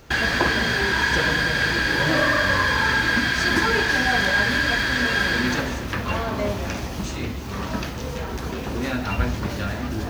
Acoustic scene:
crowded indoor